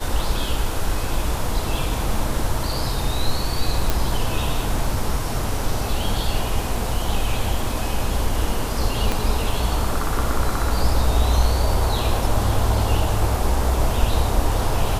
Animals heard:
Blue Jay, Downy Woodpecker, Eastern Phoebe, Eastern Wood pewee, Red-eyed Vireo